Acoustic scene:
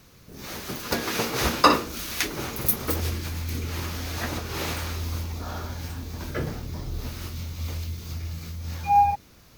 elevator